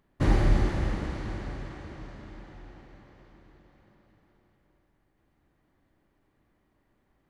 This is a recreation of the Terminator 2 theme ending. The slam when the truck grill is shown on screen.